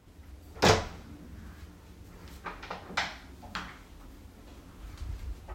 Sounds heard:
door open close